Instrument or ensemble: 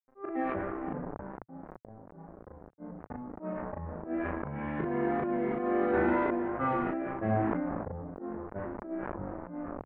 solo piano